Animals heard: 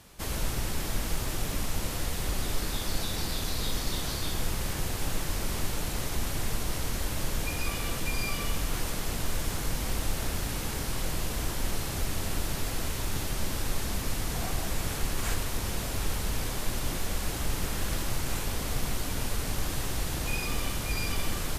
Blue Jay, Ovenbird